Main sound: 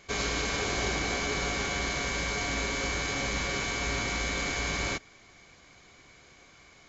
pump